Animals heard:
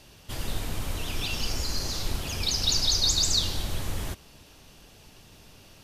Chestnut-sided Warbler, Red-eyed Vireo